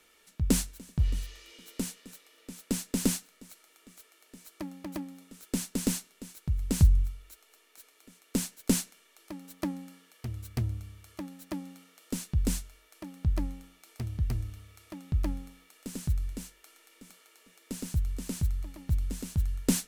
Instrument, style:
drum kit, jazz